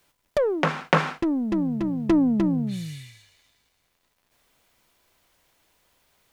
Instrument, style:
drum kit, soul